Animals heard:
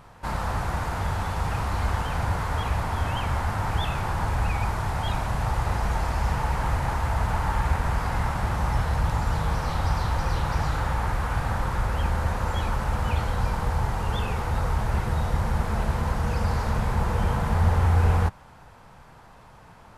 American Robin, Chestnut-sided Warbler, Ovenbird